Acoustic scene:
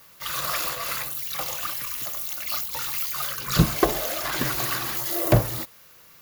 kitchen